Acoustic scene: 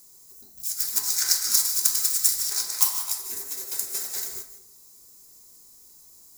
restroom